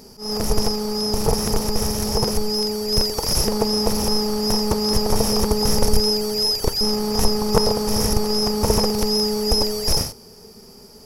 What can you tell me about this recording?
Modulated sinewave in the background with three sustained buzz sounds and random static/whitenoise.